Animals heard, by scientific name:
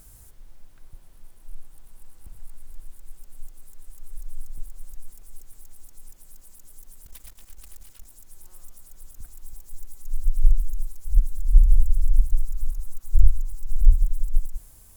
Chorthippus apricarius